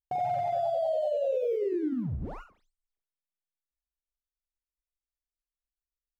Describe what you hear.
Attack Zound-11
Similar to "Attack Zound-01" but with a long decay and a strange sound effect at the end of the decay. This sound was created using the Waldorf Attack VSTi within Cubase SX.
electronic, soundeffect